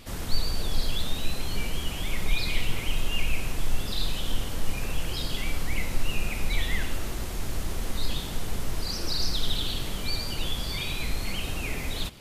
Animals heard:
Eastern Wood pewee, Mourning Warbler, Red-eyed Vireo, Rose-breasted Grosbeak